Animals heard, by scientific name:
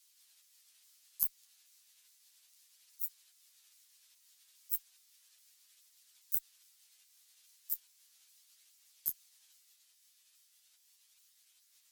Phaneroptera falcata